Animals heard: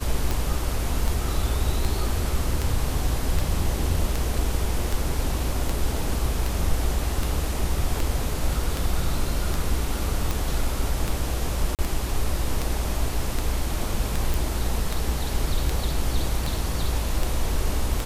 American Crow, Eastern Wood pewee, Ovenbird